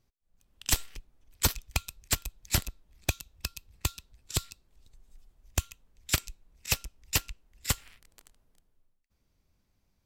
lighter multiple tries
Multiple tries of classic clipper lighter
cigarette, clipper, flame, lighter, spark